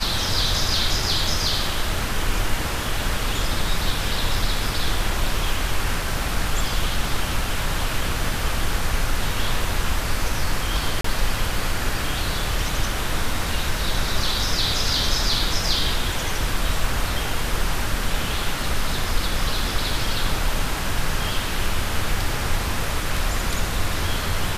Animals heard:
Black-capped Chickadee, Ovenbird, Red-eyed Vireo